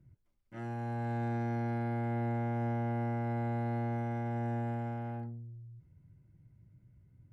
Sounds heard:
bowed string instrument, musical instrument, music